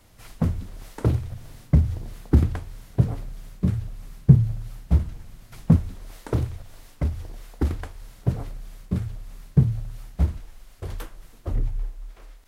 The sound of someone walking up a carpeted staircase in slippers